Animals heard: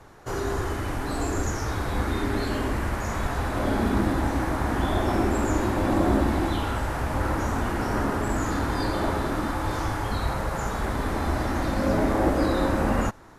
Black-capped Chickadee, Gray Catbird